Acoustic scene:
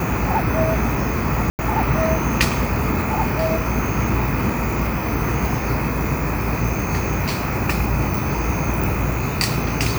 park